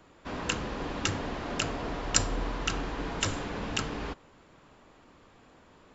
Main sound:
valve